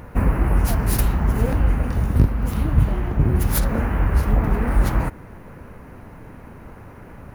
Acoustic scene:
residential area